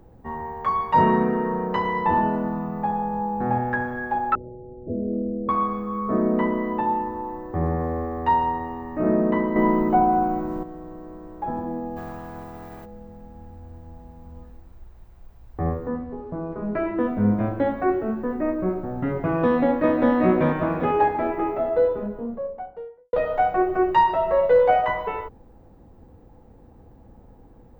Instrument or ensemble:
solo piano